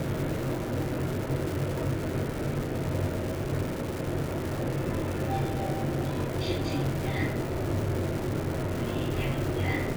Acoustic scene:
elevator